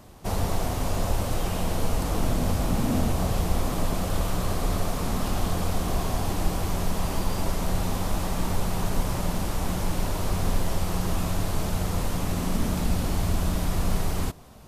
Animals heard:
Black-throated Green Warbler